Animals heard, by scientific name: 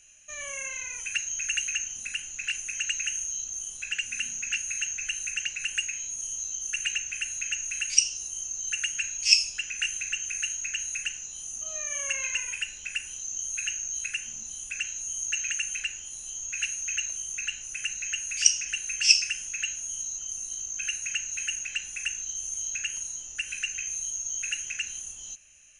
Dendropsophus minutus, Leptodactylus podicipinus, Physalaemus albonotatus